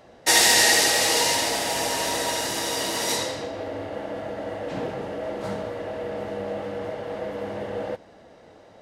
saw the bones
Bones sawned in butcher's. You can hear putting the bone on the saw and the creak sound. Recorded with Zoom H1.
bone, butchers, saw, creak